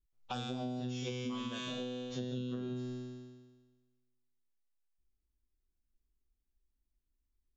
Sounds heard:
speech synthesizer, speech, human voice